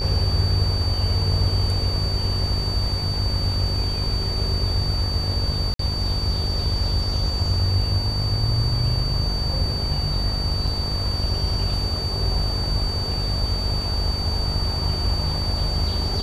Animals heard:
Eastern Towhee, Ovenbird